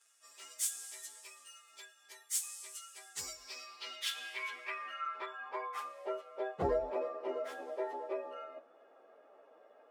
cgi tropical paradise loop
white sneakers hit the dance floor at a resort somewhere in Florida
dolphins, loop, music, paradise, seapunk, tropical